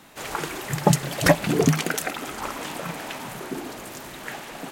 Sea (lapping)
Field-recording, Lapping, Sea, Waves